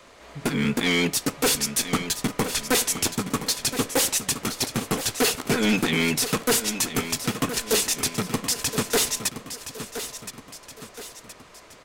generic beatbox 1
1, beatbox, dare-19, generic